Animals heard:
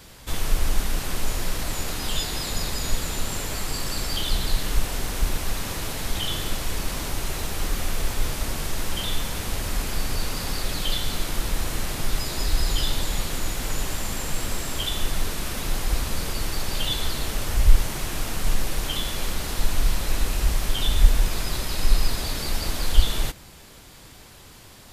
Western Tanager, Yellow-rumped Warbler